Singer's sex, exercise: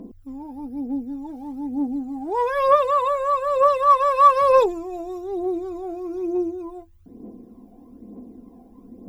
male, long tones